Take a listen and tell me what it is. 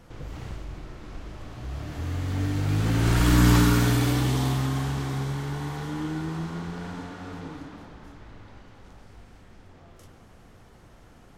Porsche 911 in the street
911, field-recording, porsche